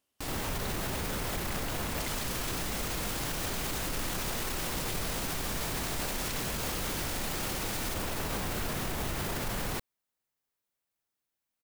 dripping splish splash blood smash flesh murder bone break
blood, dripping, flesh, smash, splash, splish, watery